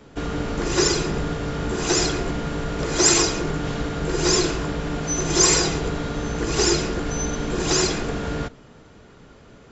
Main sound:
slide rail